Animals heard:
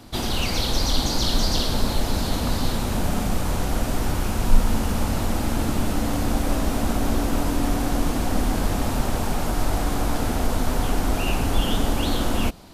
Ovenbird, Scarlet Tanager